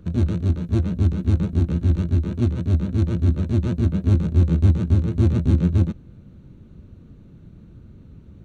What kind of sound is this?
Alien message capture
Message from space captured. Language not understood. Someone sending disturbing noise.
fantasy, mystery, space